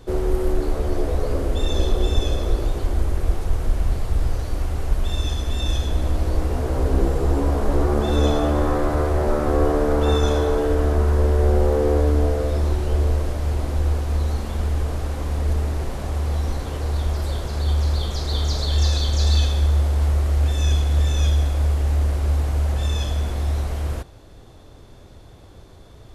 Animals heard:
Blue Jay, Ovenbird